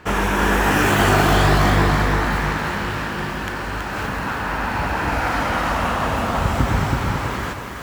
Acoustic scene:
street